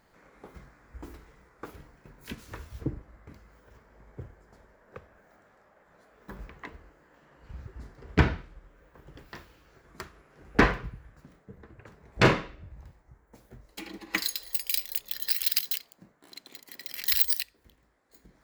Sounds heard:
footsteps, keychain, wardrobe drawer open close